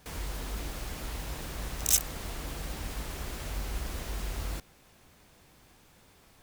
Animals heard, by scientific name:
Chorthippus dichrous